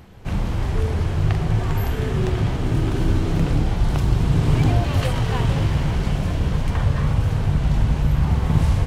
The ambiance recorded outside Starbucks coffee. The place is next to the street so you can hear cars and motorcycles passing by.
Recorded with a cheap omni-directional condenser microphone.
cafe, car, cars, coffee, starbucks, street